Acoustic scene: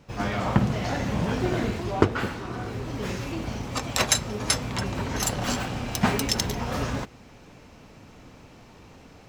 restaurant